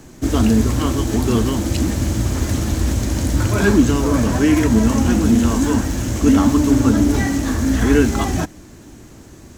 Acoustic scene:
crowded indoor